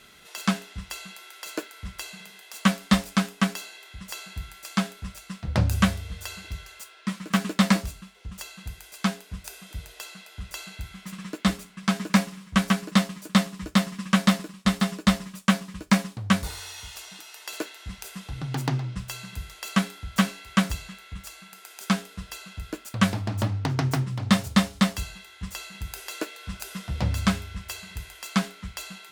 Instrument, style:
drum kit, latin